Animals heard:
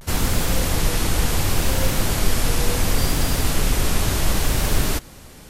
Black-throated Green Warbler